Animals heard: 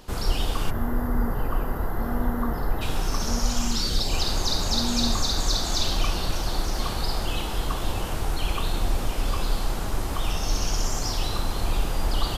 Black-throated Green Warbler, Northern Parula, Ovenbird, Red-eyed Vireo, Unknown Mammal